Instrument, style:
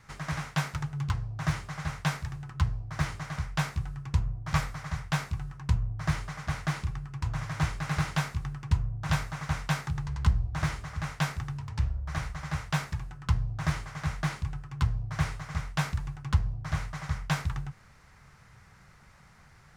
drum kit, latin